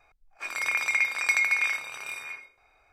spinning bottle
a JB whiskey bottle spinning on tiled floor in a bathroom
recorded with zoom h6 stereo capsule